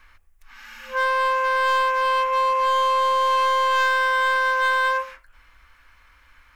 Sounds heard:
wind instrument and woodwind instrument, musical instrument, music